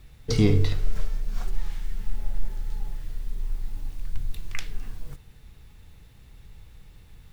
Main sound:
mosquito